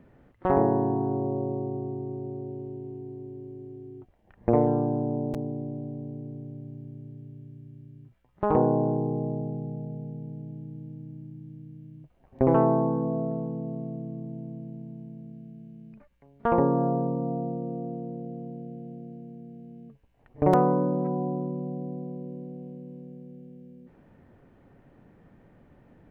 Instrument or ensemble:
electric guitar